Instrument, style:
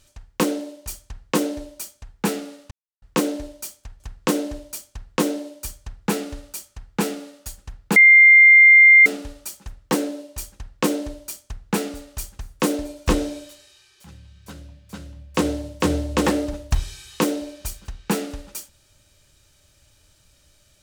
drum kit, pop